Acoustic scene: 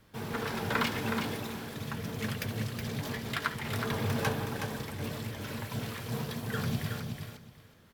kitchen